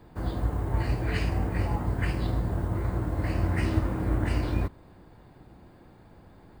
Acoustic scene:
park